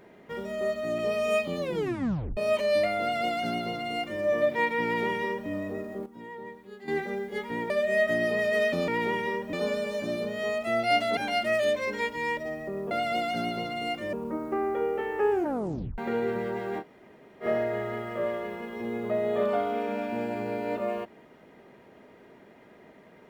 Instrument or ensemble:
accompanied violin